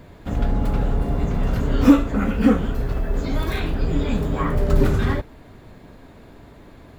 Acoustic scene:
bus